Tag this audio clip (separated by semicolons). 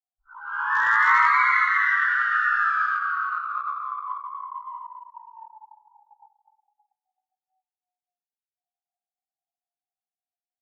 Cry; Scream; Ghostly